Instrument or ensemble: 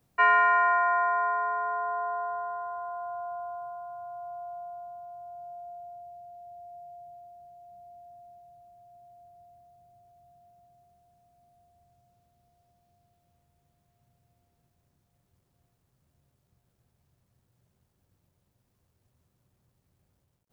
tubular bells